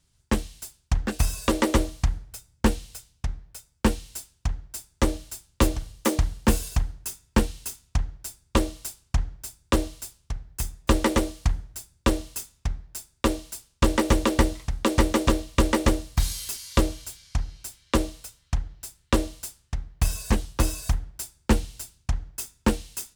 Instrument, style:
drum kit, rock